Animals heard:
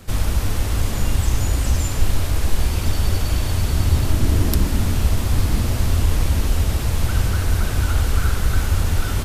American Crow, Blackburnian Warbler, Dark-eyed Junco